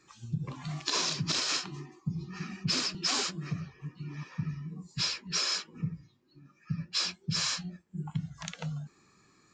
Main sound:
sniff